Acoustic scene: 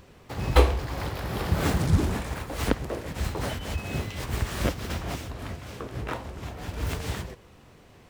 elevator